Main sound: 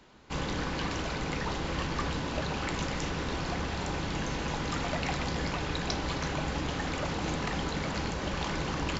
pump